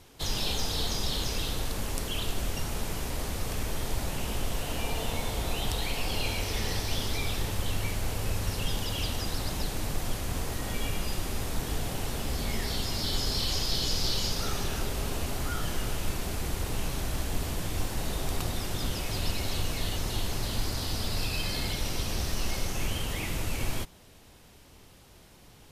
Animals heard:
American Crow, Black-throated Blue Warbler, Chestnut-sided Warbler, Ovenbird, Pine Warbler, Red-eyed Vireo, Rose-breasted Grosbeak, Veery, Wood Thrush